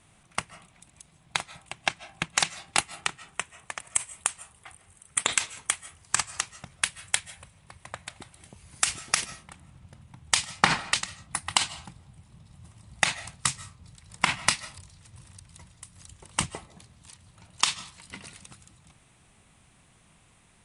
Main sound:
fire